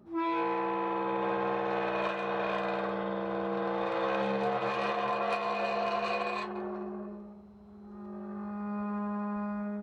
Heavy wrought-iron cemetery gate opening. Short sample of the shivery rattling groaning sound of the hinges as the gate is moved. Field recording which has been processed (trimmed and normalized).